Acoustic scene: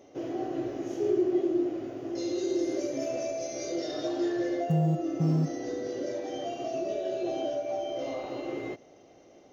subway station